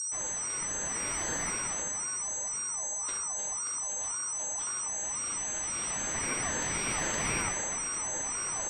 Recorded along the side of Peacekeeper's Way, known locally as the "Sydney Bypass." Includes a few really nice big trucks passing in the first half of the recording. Throughout the recording, you can occasionally hear a tractor's frame rattling and faint reverse "beep beep" sound; there was construction being done behind me at the time.
At the very end, you can hear me talking to one of the construction workers as they come up to me to ask what I was doing squatting down behind the highway guardrail like a wingnut... ;) That's why I created the second recording, "Highway 2," but I decided to provide this one as well because of those nice big trucks passing in this one.
ambiance, ambient, car, cars, city, driving, field-recording, freeway, highway, motorway, noise, road, street, traffic, truck, trucks, urban